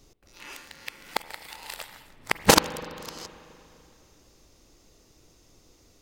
Ice 1 - reverse
Derived From a Wildtrack whilst recording some ambiences
BREAK, footstep, walk, field-recording, winter, frozen, sound, freeze, snow, effect, crack, ice, cold, step, foot, frost